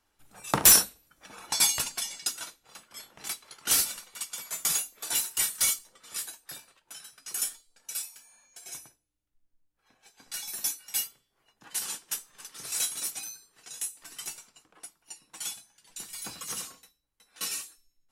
Tool Box
Metal sounds from searching tools in a toolbox. Recorded with Zoom H4N.